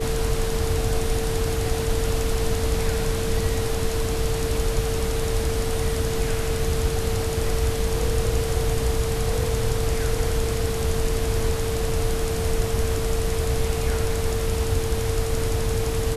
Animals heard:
Mourning Dove